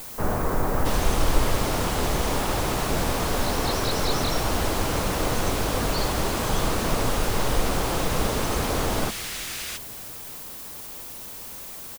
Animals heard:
MacGillivray's Warbler